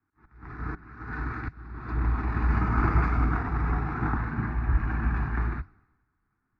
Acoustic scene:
kitchen